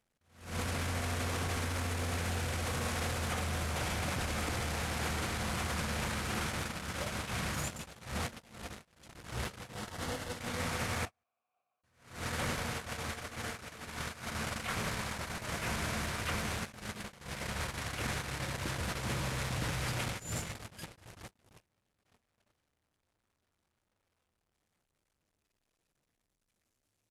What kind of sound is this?
Lumiaura, kuorma-auto, ajoa / A truck with snowplough, driving inside, plough rattling
Tietä aurataan, ajoa autossa, aura kolisee. Kuorma-auto Sisu.
Paikka/Place: Suomi / Finland / Vihti
Aika/Date: 18.03.1976
Finnish-Broadcasting-Company, Winter, Soundfx, Vehicle, Finland, Kunnostus, Yle, Suomi, Yleisradio, Snow, Lumi, Kulkuneuvo, Talvi, Tehosteet, Field-Recording, Repair